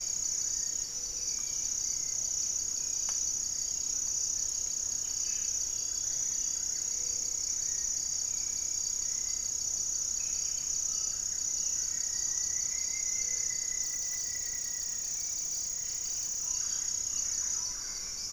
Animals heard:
Black-faced Antthrush, Buff-breasted Wren, Buff-throated Woodcreeper, Gray-cowled Wood-Rail, Gray-fronted Dove, Hauxwell's Thrush, Thrush-like Wren, unidentified bird